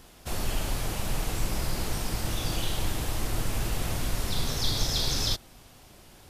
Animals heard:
Ovenbird, Red-eyed Vireo